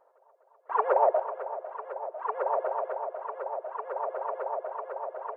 Simple short sound played backwards with a Delay Effect to sound like a typical Cassette Crash - But more musical Created with biuldin Analog Delay from Msuic Studio.
Damaged, Delayfx